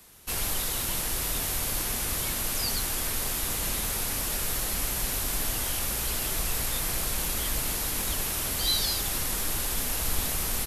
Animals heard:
Eurasian Skylark, Hawaii Amakihi